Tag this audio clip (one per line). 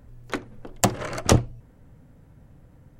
door
dorm
close
interior
closing